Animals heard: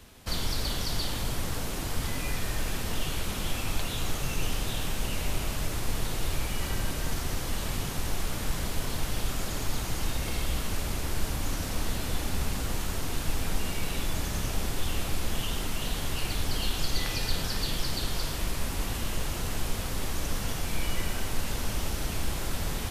Black-capped Chickadee, Ovenbird, Scarlet Tanager, Wood Thrush